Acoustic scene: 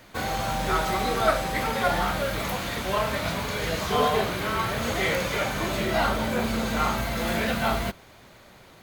crowded indoor